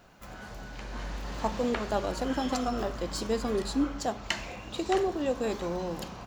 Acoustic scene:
restaurant